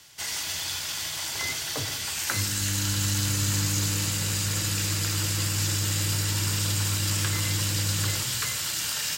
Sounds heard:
microwave, running water